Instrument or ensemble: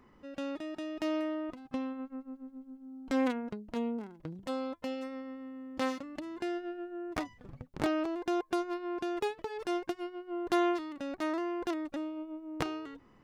acoustic guitar